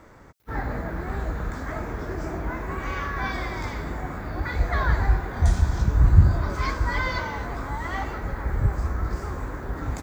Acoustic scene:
park